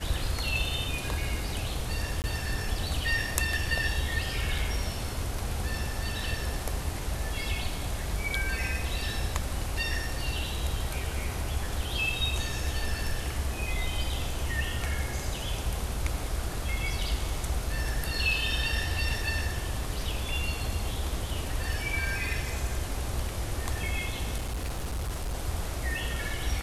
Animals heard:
Blue Jay, Red-eyed Vireo, Wood Thrush